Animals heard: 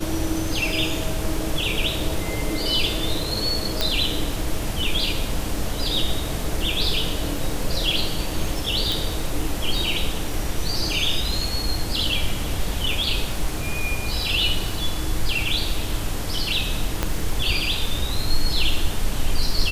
Black-throated Green Warbler, Eastern Wood pewee, Hermit Thrush, Red-eyed Vireo